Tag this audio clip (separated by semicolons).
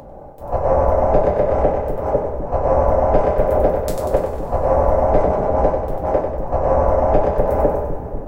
120bpm; electro; electronic; industrial; loop; rhythmic